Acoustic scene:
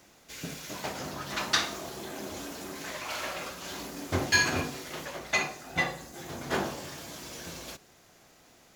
kitchen